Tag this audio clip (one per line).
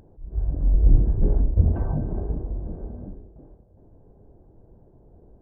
abstract
artificial
bleep
computer
digital
effect
electric
future
futuristic
game
glitch
noise
notification
robotics
sci-fi
sfx
sound-design
UI